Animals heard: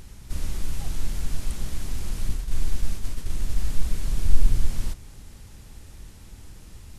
Hawaiian Petrel